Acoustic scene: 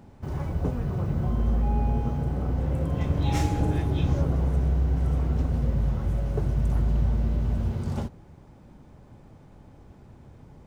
bus